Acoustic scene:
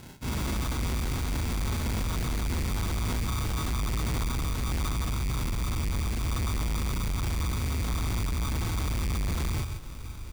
subway